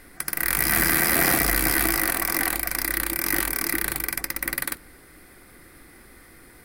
Cuckoo clock's second chain being pulled to wind the musical box mechanism.